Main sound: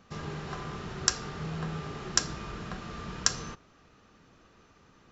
valve